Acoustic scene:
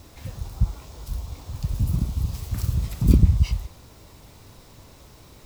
park